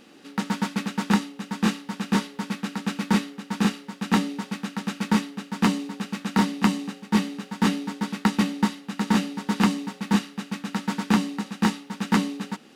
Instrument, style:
drum kit, jazz